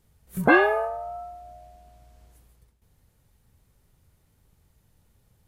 canpop6raw
Pringle can recorded from inside and out for use as percussion and some sounds usable as impulse responses to give you that inside the pringle can sound that all the kids are doing these days.
can, percussion